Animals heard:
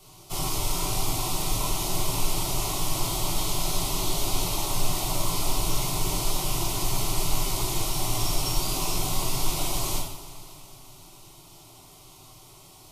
Black-throated Green Warbler, Ovenbird